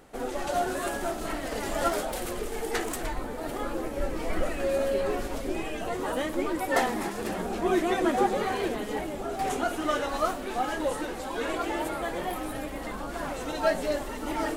S032 Voices in Bazaar Mono
General hum of people going about their business in a bazaar